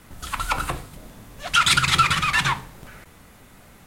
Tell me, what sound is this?
Glass washing
window, glass